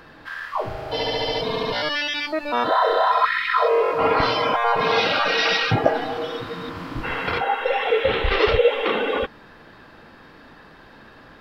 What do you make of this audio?
Right, so the Kaoss-pad is out of the drawer, out of it's box and with new batteries... and it is desperate for some action.
I took the previous Continuum-1 file from thatjeffcarter:
I loaded it up to Audacity and cut up what I thought were the 'best bits'. i loaded these clips on to Ableton Live into individual clip slots, spred over 3 channels. I configured a 4th channel so that it would take sound input from "ext in" and record it (but not output any sound, i.e., monitoring off).
Finnaly, I plugged the Kaoss Pad input to my laptop soundcard output and the Kaoss Pad outpur back into the soundcard input. I connected headphones to the Kaoss Pad so I could monitor what I was doing.
Then it was a matter of triggering clips in an almost random way, giving the Kaoss Pad selector button a twist and applying an effect for a bit while fiddling with the XY pad. Then switch to a different effect... and so on.
Mostly I applied filters, granular and looping effects.